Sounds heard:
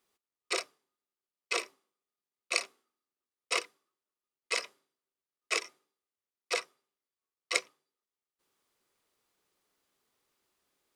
tick-tock, clock, mechanisms